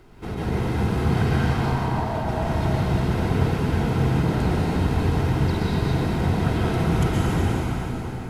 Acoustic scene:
park